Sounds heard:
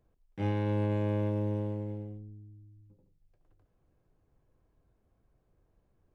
bowed string instrument, musical instrument, music